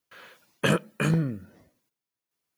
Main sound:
throat clearing